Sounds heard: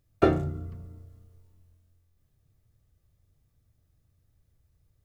piano, keyboard (musical), musical instrument, music